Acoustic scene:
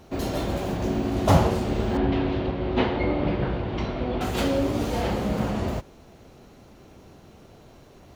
cafe